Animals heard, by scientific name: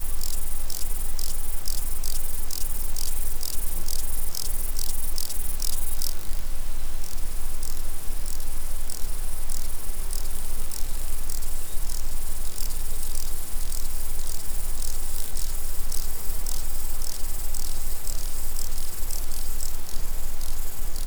Stauroderus scalaris